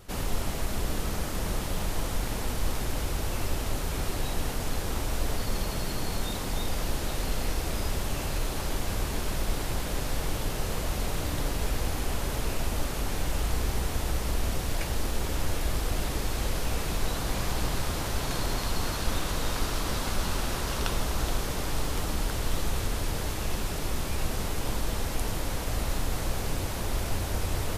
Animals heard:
Winter Wren